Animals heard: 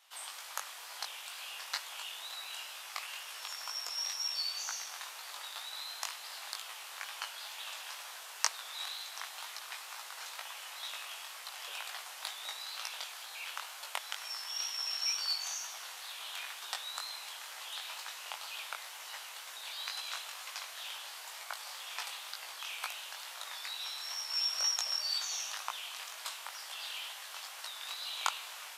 Black-throated Green Warbler, Eastern Wood pewee, Red-eyed Vireo